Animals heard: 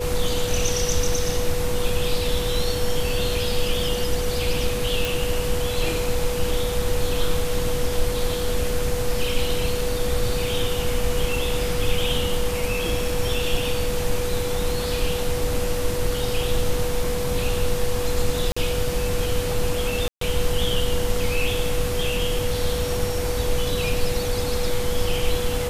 American Robin, Black-throated Green Warbler, Chestnut-sided Warbler, Eastern Wood pewee, Red-eyed Vireo, Scarlet Tanager, Veery